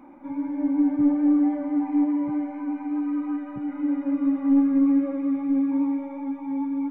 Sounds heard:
musical instrument, music